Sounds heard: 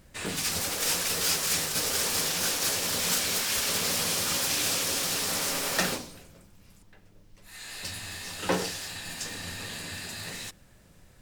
bathtub (filling or washing), domestic sounds and home sounds